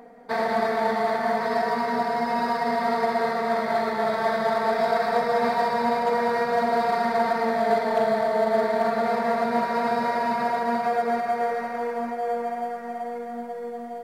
guitar drone 1
The sound is a guitar drone. Effects used: light distortion > EQ > pitch shifter/harmonizer on multi-effect > delay on a second multi-effect > MORE delay > vibrato > reverb.) Direct to soundcard, edited w/ compression and fading on the beginning/end to hide "loop clicks". Sound is a bit distorted in parts due to peaking from the reverb (I guess)... Meant to imitate shoegaze-style guitar drones... If I had a proper amp it might sound better!